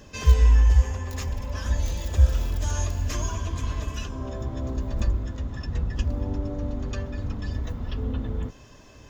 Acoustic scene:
car